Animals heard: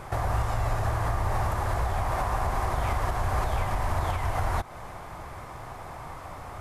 Northern Cardinal